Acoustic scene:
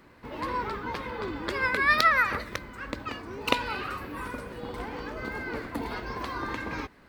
park